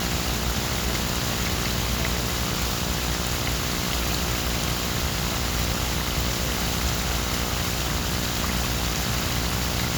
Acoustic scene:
park